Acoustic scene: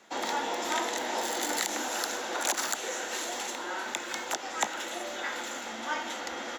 crowded indoor